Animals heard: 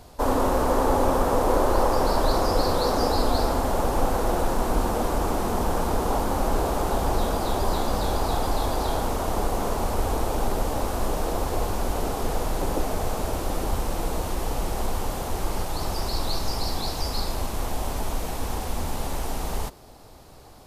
Common Yellowthroat, Ovenbird